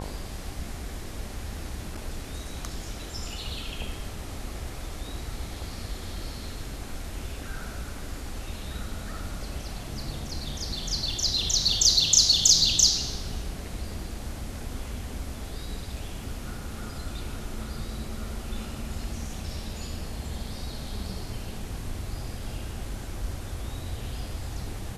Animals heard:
American Crow, Eastern Wood-Pewee, House Wren, Ovenbird, Red-eyed Vireo